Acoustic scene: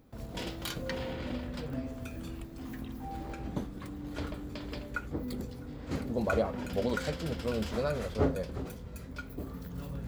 restaurant